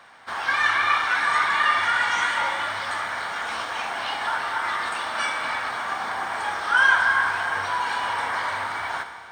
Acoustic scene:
residential area